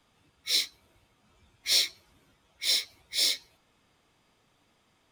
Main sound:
sniff